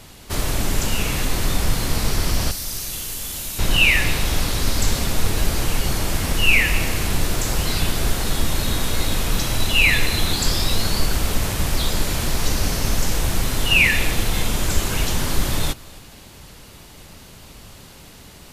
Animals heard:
Black-throated Blue Warbler, Blue-headed Vireo, Eastern Wood pewee, Veery